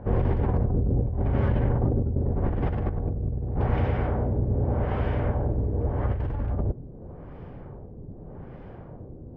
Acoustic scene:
bus